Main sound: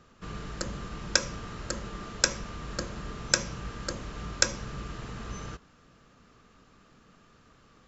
valve